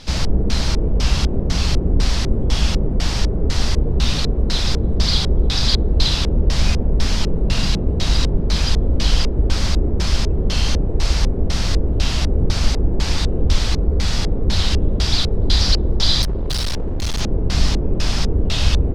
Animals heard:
Black-capped Chickadee, Ovenbird, Red-eyed Vireo